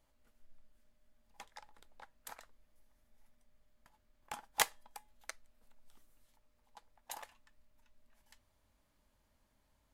Assault Rifle AR-15 Airsoft Handling
Handling and reloading a Lancer Tactical LT-15 airsoft gun. The profile is generic enough to be used in a variety of samples. Recorded using a Tascam DR-05x.
Battle, Gun, Magazine, AR15, Combat, Pistol, Rifle, Reload, Weapon, Firearm